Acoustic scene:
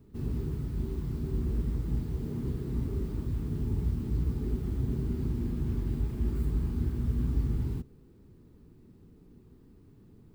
residential area